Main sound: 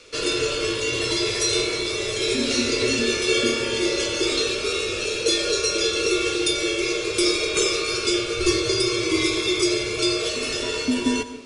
cow moo